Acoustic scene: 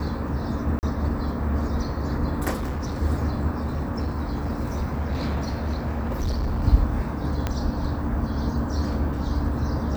residential area